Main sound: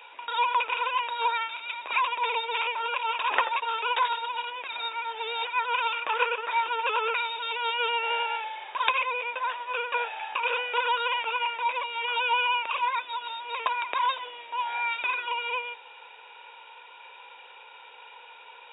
mosquito